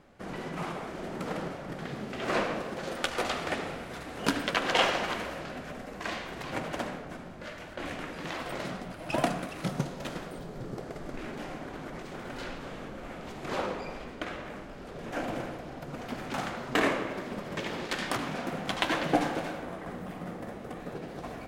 skater at southbank
Skaters practising at London's southbank centre. Recorded on Zoom H4 with on board mikes